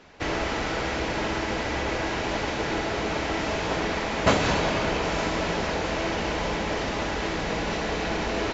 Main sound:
fan